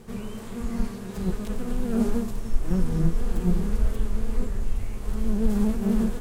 Domestic Bee Hive recorded with 2 Rode NT-5 microphones.